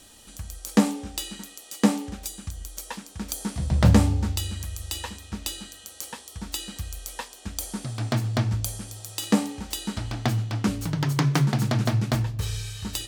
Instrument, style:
drum kit, latin